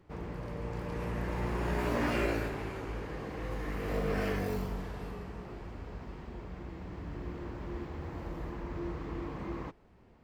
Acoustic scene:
street